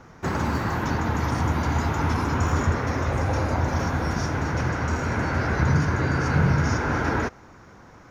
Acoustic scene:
street